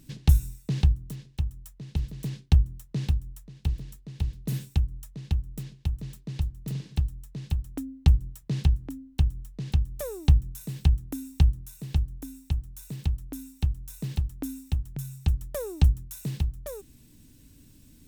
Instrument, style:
drum kit, afrocuban